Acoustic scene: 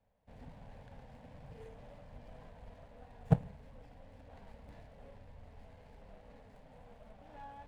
crowded indoor